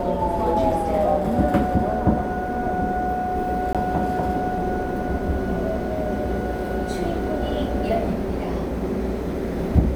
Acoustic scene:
subway